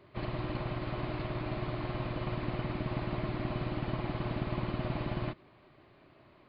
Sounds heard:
engine, aircraft, vehicle